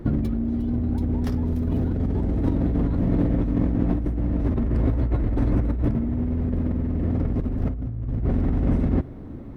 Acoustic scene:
car